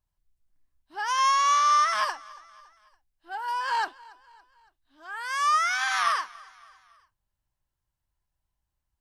Power up yells
angry, battle, female, fight, grunt, lower, power, scream, up, yell